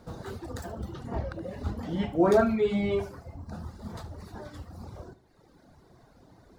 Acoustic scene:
crowded indoor